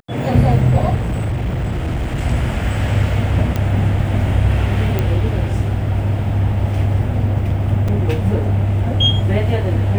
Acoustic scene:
bus